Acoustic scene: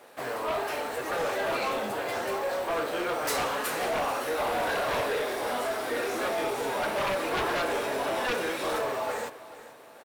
cafe